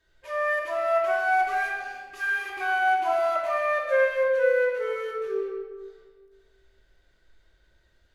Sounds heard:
wind instrument and woodwind instrument, musical instrument, music